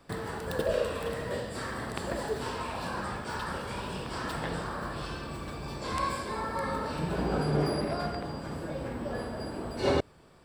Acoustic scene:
cafe